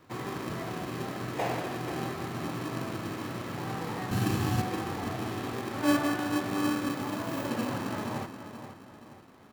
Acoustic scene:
crowded indoor